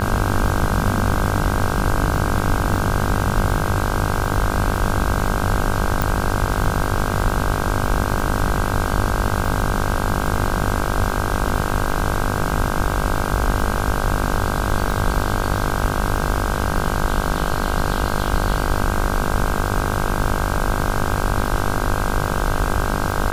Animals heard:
Ovenbird